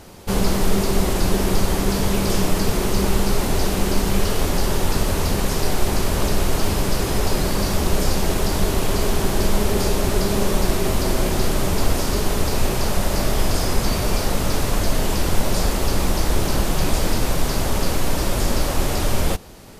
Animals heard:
Black-throated Green Warbler, Eastern Chipmunk